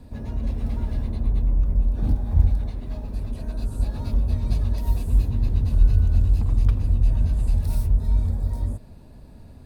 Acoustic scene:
car